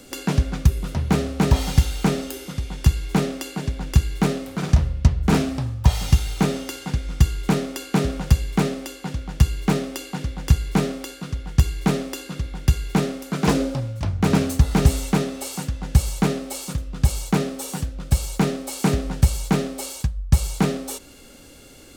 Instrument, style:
drum kit, jazz